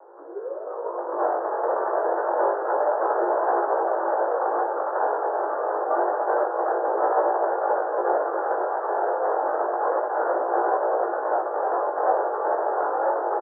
A dual mono recording of a vintage train-wheel lathe starting up, running and stopping, not actually cutting metal. Recorded in a narrow-gauge railway workshop. Rode NTG-2 > Shure FP 24/SD Mix Pre > Sony PCM M10
cogs, gears, heavy-machinery, industrial, machinery, train, wheel-lathe